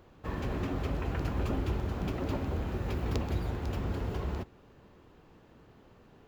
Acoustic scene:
subway station